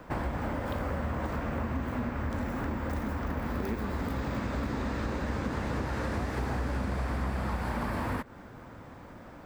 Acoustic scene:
residential area